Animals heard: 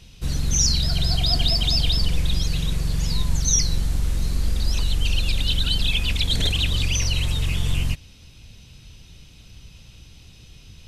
Hawaii Amakihi, House Finch, Warbling White-eye